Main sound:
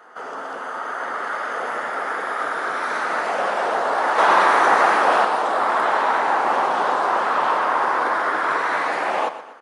car